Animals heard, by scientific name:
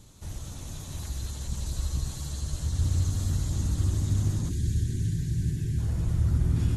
Neotibicen tibicen